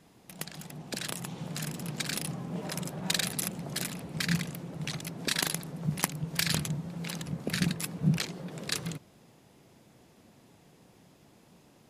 the sound of a co-workers tool belt walking through the hall
footsteps, tool-belt, walking